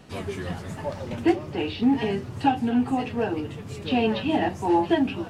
A mid-day journey on the Underground's Northern Line. Goes from Euston to Charing Cross stations, stopping at Goodge Street, Tottenham Court Road and Leicester Square stations. Train arrives and departs from stations, opening doors and closing doors, in-train announcements. Recorded 19th Feb 2015 with 4th-gen iPod touch. Edited with Audacity.